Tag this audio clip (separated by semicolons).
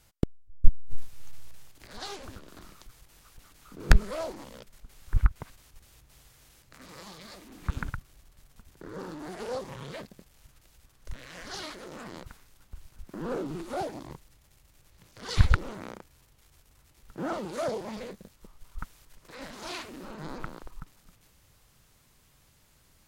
zip; zipper; zipping